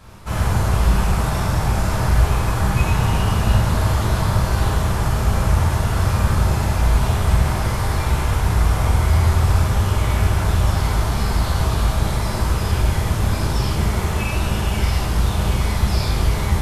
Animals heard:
American Goldfinch